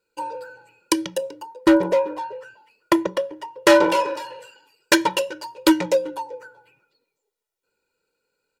Pringle rhythm - Bird Twirl
hitting a Pringles Can + FX